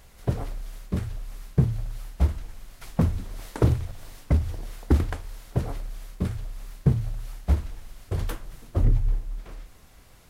The sound of someone walking up a carpeted staircase in slippers